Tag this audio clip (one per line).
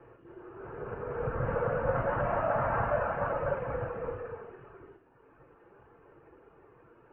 Wind
blowing
cyclone
scary
thriller